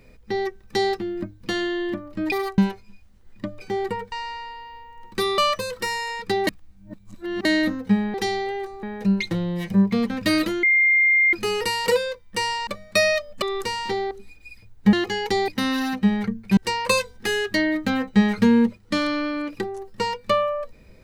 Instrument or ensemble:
acoustic guitar